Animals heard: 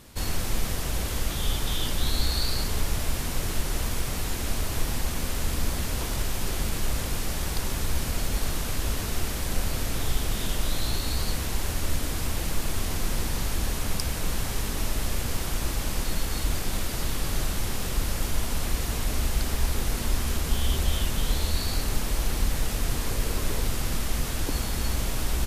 Black-throated Blue Warbler, Black-throated Green Warbler